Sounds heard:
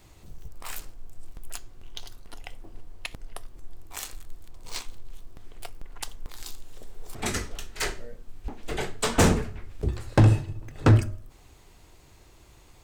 chewing and mastication